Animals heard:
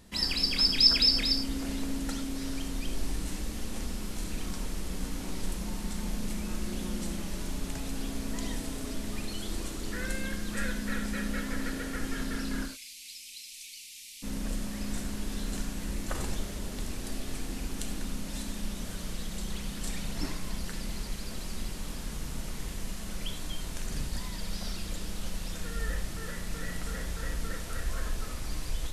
Chinese Hwamei, Erckel's Francolin, Hawaii Amakihi